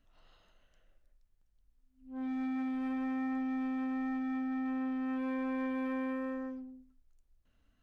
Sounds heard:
wind instrument and woodwind instrument, musical instrument, music